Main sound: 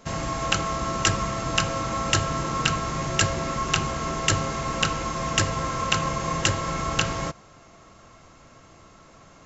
valve